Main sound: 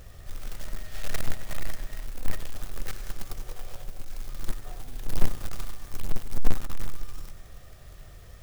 mosquito